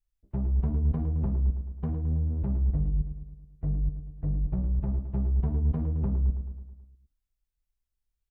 gl-electro-bass-loop-006
This loop is created using Image-Line Morphine synth plugin